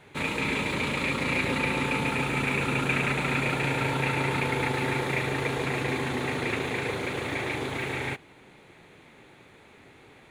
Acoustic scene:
residential area